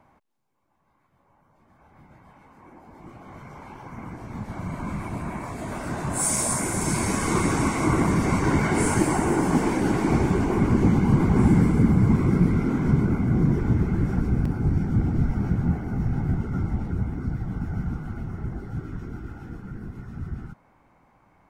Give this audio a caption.
Fantasy Train Passage
A train from other lands passes by and fades into a dark far machinery rumble.
sci, science-fiction, futuristic, machinery, passing, engine, sci-fi, scifi